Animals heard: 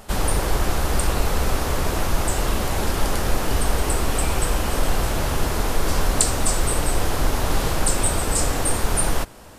Eastern Chipmunk